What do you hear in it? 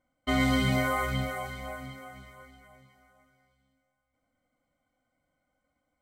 A synth horror sting